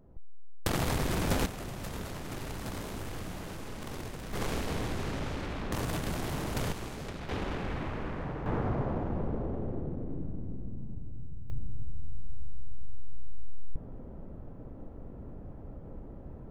spaceship explosion5
made with vst intrument albino
atmosphere, battle, blast, energy, explosion, fighting, fire, firing, future, futuristic, fx, gun, impact, impulsion, laser, military, noise, rumble, sci-fi, shoot, shooter, shooting, soldier, sound-design, space, spaceship, torpedo, war, warfare, weapon